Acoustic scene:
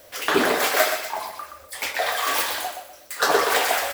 restroom